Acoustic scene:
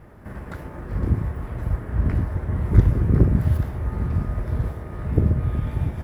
residential area